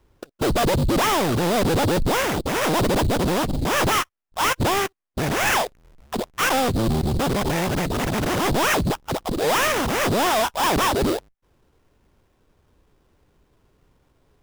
These samples made with AnalogX Scratch freeware.